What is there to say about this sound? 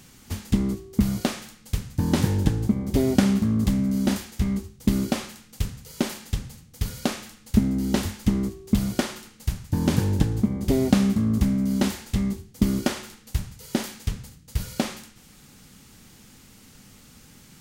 bass groove1
bass groove played by me, drums played by machine. Have fun ;-)
funk, bass